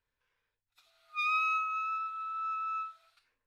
Sax Soprano - E6 - bad-richness bad-timbre
Part of the Good-sounds dataset of monophonic instrumental sounds.
instrument::sax_soprano
note::E
octave::6
midi note::76
good-sounds-id::5872
Intentionally played as an example of bad-richness bad-timbre
neumann-U87, good-sounds, sax, single-note, E6, multisample, soprano